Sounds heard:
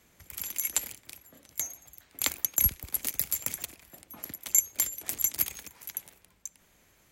keychain